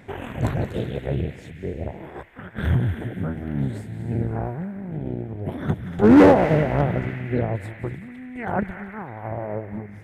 I decided to make monster-like noises into my cheap mic, and something odd came out. I will never be able to reproduce this sound vocally again.
growl, monster, lo-fi, echo